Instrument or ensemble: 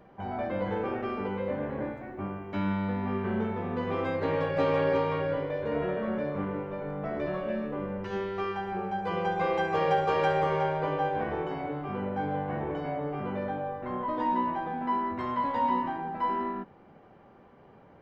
solo piano